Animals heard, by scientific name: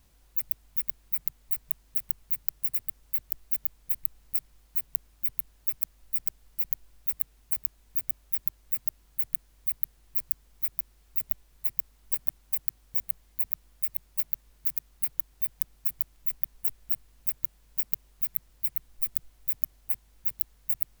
Phaneroptera falcata